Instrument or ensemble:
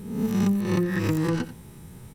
acoustic guitar